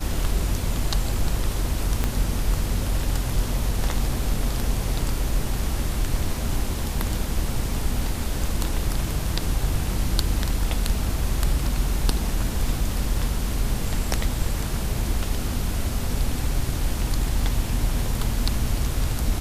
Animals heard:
Golden-crowned Kinglet